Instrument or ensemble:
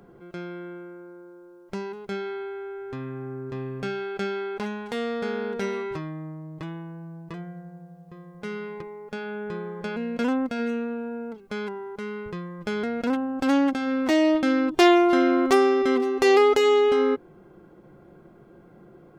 acoustic guitar